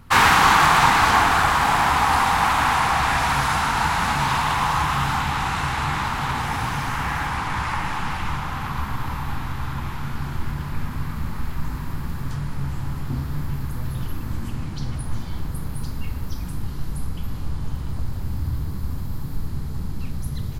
passbys w talking 3
Group pass-by with talking then some birds.
Part of a series of recordings made at 'The Driveway' in Austin Texas, an auto racing track. Every Thursday evening the track is taken over by road bikers for the 'Thursday Night Crit'.
bicycle, field-recording, human, nature